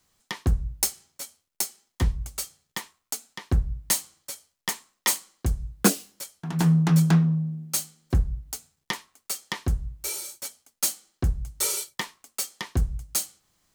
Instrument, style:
drum kit, reggae